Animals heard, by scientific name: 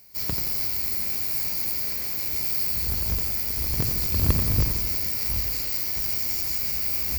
Gampsocleis glabra